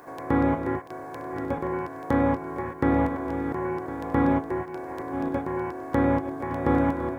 Sounds like Mujuice's piano.
edited, piano, processed, sampling